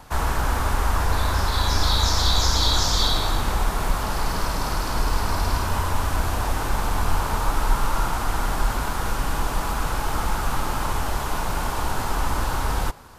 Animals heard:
Chipping Sparrow, Ovenbird